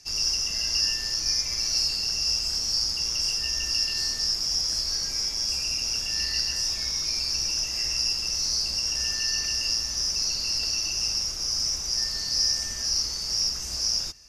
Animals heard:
Hauxwell's Thrush, Little Tinamou